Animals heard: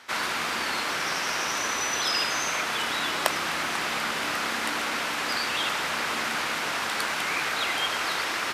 Black-throated Blue Warbler, Black-throated Green Warbler, Red-eyed Vireo, Swainson's Thrush